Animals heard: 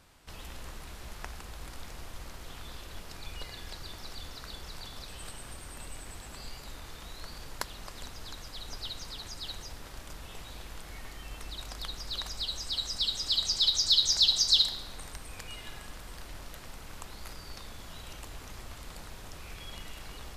Black-and-white Warbler, Eastern Wood pewee, Ovenbird, Red-breasted Nuthatch, Red-eyed Vireo, Unknown, Wood Thrush